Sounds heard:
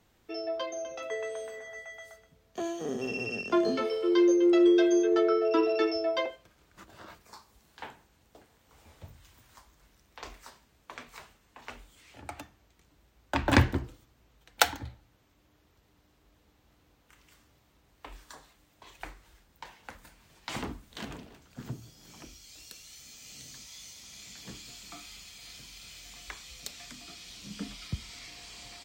footsteps, phone ringing, window open close